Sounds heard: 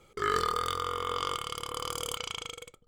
burping and eructation